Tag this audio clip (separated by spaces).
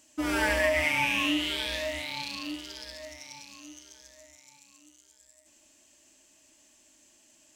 digital future sfx weird acid soundeffect fx sound-design electronic sci-fi synth freaky